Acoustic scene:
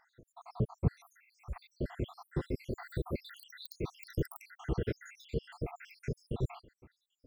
subway